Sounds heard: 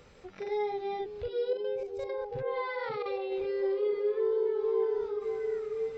singing, human voice